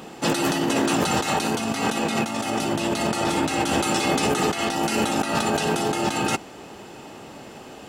flagpole line hitting pole in wind
flagpole, metal, wind